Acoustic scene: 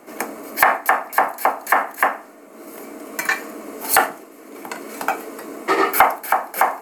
kitchen